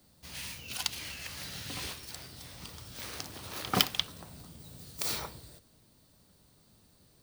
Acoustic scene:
park